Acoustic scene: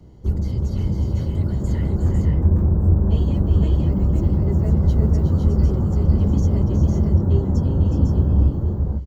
car